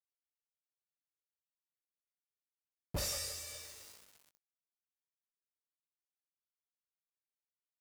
some Crashes on my Sabian B8 crash cymbal.